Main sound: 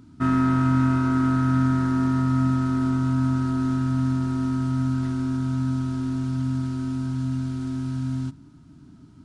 hiccup